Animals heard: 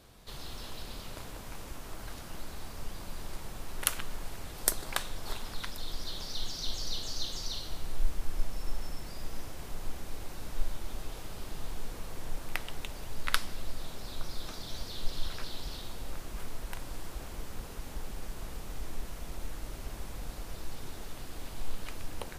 Black-throated Green Warbler, Northern Waterthrush, Ovenbird